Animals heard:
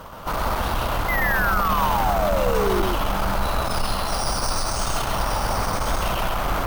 Black-throated Blue Warbler, Northern Parula, Red-eyed Vireo